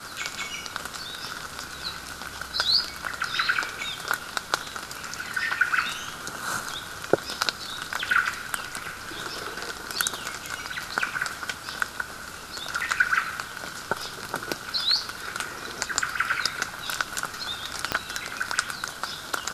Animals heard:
Apapane, Hawaii Akepa, Iiwi, Omao